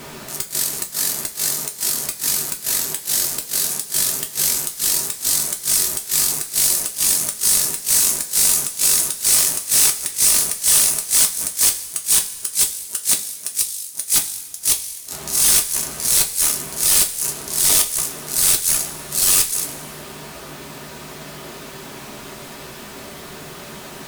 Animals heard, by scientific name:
Chorthippus mollis